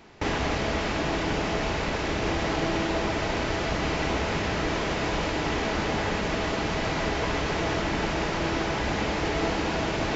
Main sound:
fan